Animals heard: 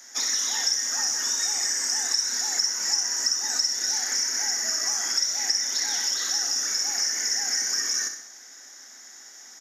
Black-fronted Nunbird, Black-tailed Trogon, Dusky-capped Greenlet, Forest Elaenia, White-lored Tyrannulet, Wing-barred Piprites, Yellow-margined Flycatcher